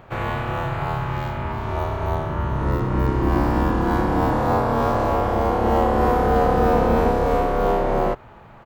Time Nightmares - 07
Time dilation dilated into concave ambient drone washes.